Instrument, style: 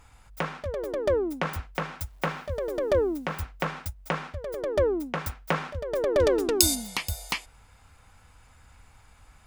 drum kit, latin